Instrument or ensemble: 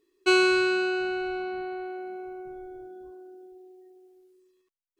harpsichord